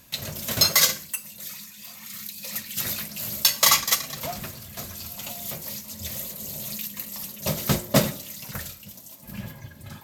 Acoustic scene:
kitchen